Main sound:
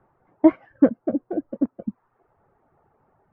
laughter